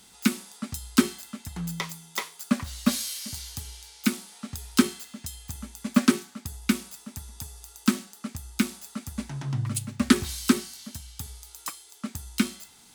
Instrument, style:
drum kit, middleeastern